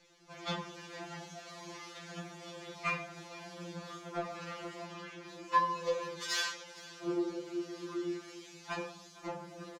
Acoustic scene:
kitchen